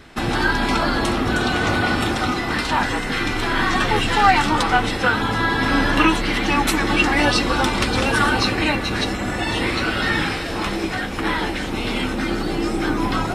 03.07.2010: about 13.20 in the PKS (Polish Bus Transport)bus that stopped in the traffic jam because of some car accident. It was between Leszno and Poznan (Lipno village).